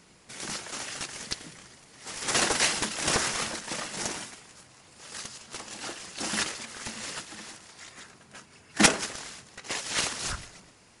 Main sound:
lawn mower